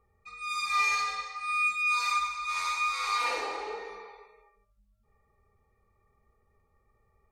The stools in the operating theatre, in the hospital in which I used to work, were very squeaky! They were recorded in the operating theatre at night.
stool, hospital, metal, percussion, friction, squeak